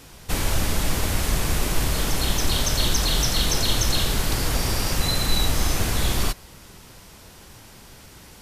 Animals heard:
Black-throated Green Warbler, Ovenbird